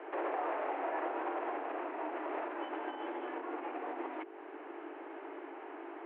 Medellin Metro Outside Walla Quad
Walla from outside of a Medellin's metro station Quad. Recorded with Zoom H3-VR.
Ambience, Crowd, Metro-Outside, Subway, Waiting-Subway, Walla